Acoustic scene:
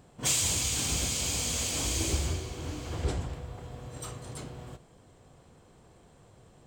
subway